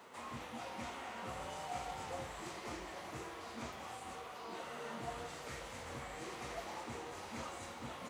Yourell Gaslamp Crowd 1
The crowd hasn't arrived, so the night clubs are very audible, lots of bass beats pounding. It's a summer night in the San Diego Gaslamp District. Recorded in stereo from high up in a hotel window. Some street sounds waft up as well. The other two in this series are different. Both have thick crowd noise. The no. 2 track has an angry crown cordoned off by the police.
Ambient, clubs, District